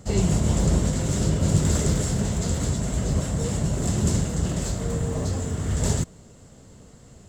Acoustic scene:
bus